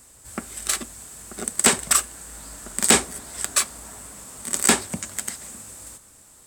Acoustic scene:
kitchen